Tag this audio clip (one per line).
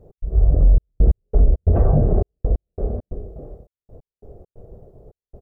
abstract
artificial
bleep
computer
digital
effect
electric
future
futuristic
game
glitch
noise
notification
robotics
sci-fi
sfx
sound-design
UI